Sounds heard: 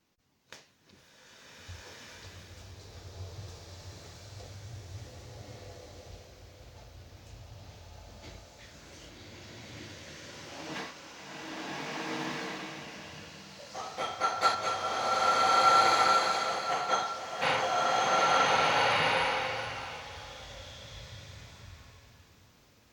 cutlery dishes, footsteps, running water, wardrobe drawer open close